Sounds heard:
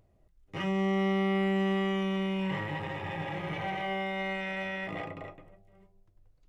bowed string instrument, musical instrument, music